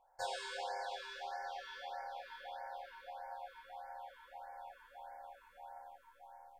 TamboRide Perc Tambourine Ride Cymbal Percussion - Nova Sound
Ride, EDM, Percussion, House, Clap, Drum, Cymbal, Loop, TamboRock, Sound, Dance, Minimal, Perc, Electro